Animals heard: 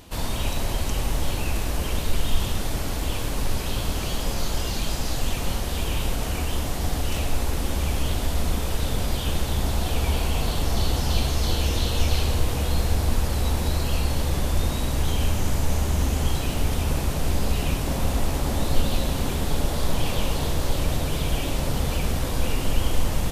Black-and-white Warbler, Eastern Wood pewee, Ovenbird, Red-eyed Vireo